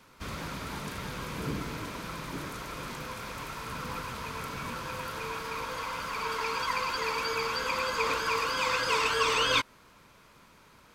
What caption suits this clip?
thunder siren
Extract from an hours recording of a thunderstorm. It sounds mono because I had the mic between my house and my neighbours. I moved it a little further into the recording to the front of the house. You can hear that the rain is becoming heavier, and a siren is heard just when a clap of thunder happens. You can hear traffic at the bottom of the road and some bird song. Recorded on Maplin stereo mic > Sony MZ-N1 MD on 24th Aug 2006
traffic, siren, weather, rain, thunder, field-recording, street, bird-song, urban